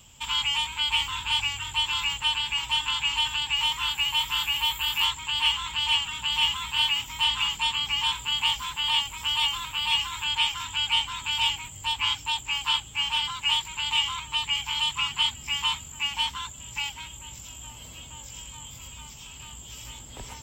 Loud Rhythmic Frogs
Loud, insane frogs in Pass Christian, Mississippi. They chirp in a rhythm that sounds almost like techno music. Loud, repetitive sounds that make you feel like you're going crazy. Recorded at very close range with my iPhone 8.